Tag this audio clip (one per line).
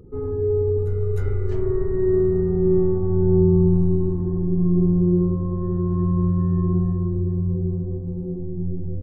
abstract
dreamy
metallic
resonant
soundscape